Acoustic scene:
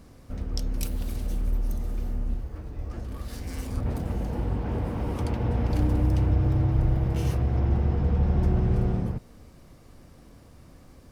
car